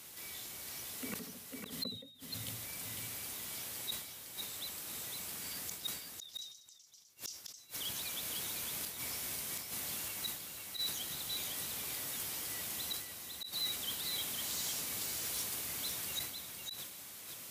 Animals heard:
Little Weaver, Red-backed Scrub-Robin